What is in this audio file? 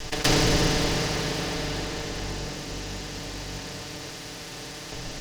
Big circuit breaker 1-2.With reverb of a large club(mltprcssng)
Sound effect of a large circuit breaker. Consists of 6 layers. Added large room space.
I ask you, if possible, to help this wonderful site (not me) stay afloat and develop further.